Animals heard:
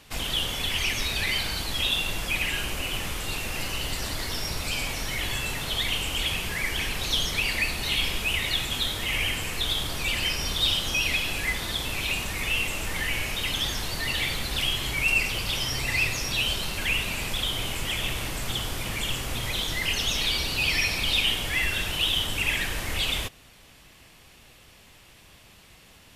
American Robin, Hermit Warbler